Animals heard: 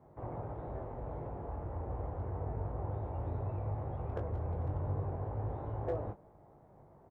American Robin, Eastern Towhee